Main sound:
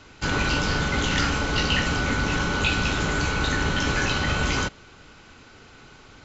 pump